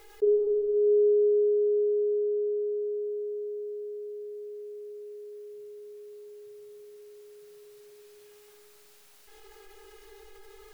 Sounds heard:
keyboard (musical), musical instrument, music